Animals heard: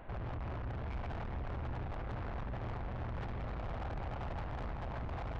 Gray Catbird